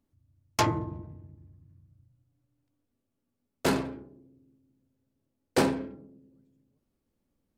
Tapping and hammering various metallic objects